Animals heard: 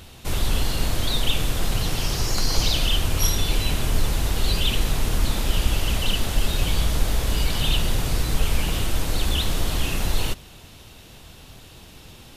Chestnut-sided Warbler, Hairy Woodpecker, Red-eyed Vireo